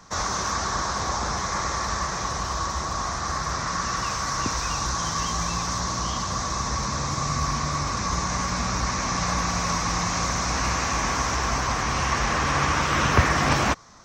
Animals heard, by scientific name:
Magicicada tredecim